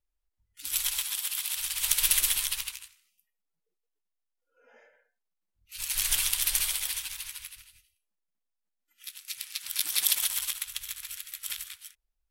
I needed a rattle-snake sound for a tracklay so recorded myself shaking my salt and pepper grinders. Considering I recorded this on a stereo mic in the bedroom of my two-bed flat, I think it came out pretty well!
This is the processed version, which has been through noise reduction and high-pass filtering (soft cut off begins somewhere around 200Hz).